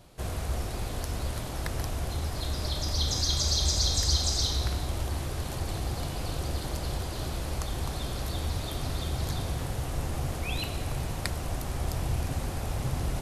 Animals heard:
Great Crested Flycatcher, Ovenbird